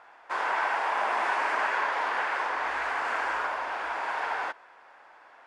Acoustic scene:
street